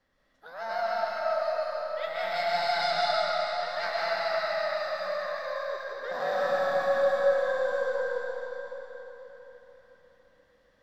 Old Woman Struggling 1
Old Woman Struggling